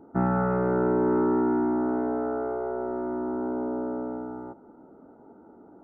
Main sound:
piano